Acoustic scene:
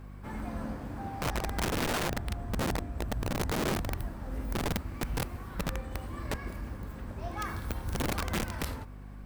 park